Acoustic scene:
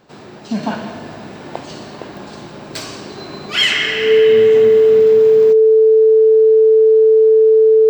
subway station